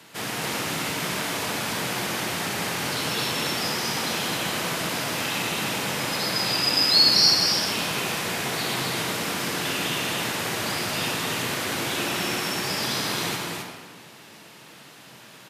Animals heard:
Black-throated Green Warbler, Red-eyed Vireo